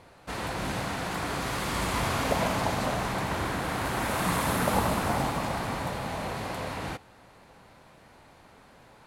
Bus leaving and passing cars